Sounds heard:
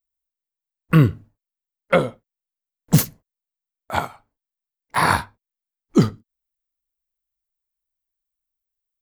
human voice